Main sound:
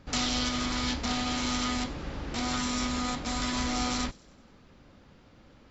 slide rail